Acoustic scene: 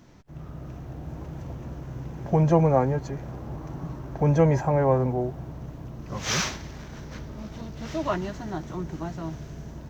car